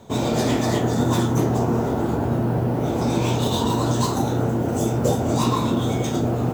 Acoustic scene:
restroom